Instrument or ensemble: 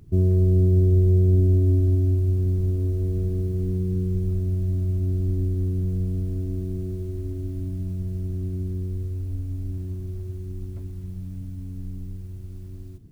grand piano